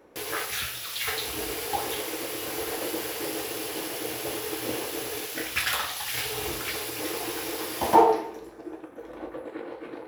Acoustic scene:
restroom